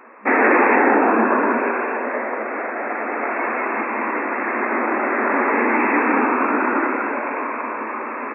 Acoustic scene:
street